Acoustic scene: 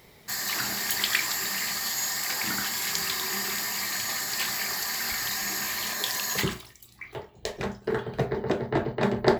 restroom